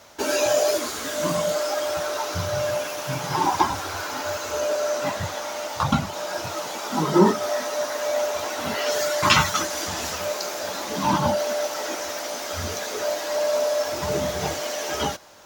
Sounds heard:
vacuum cleaner